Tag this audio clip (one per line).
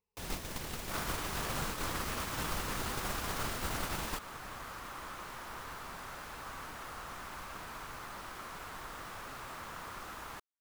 field-recording
metallic
percussion
machine